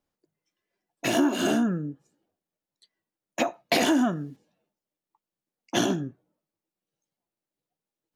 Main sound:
throat clearing